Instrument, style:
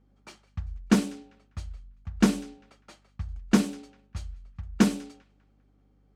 drum kit, rock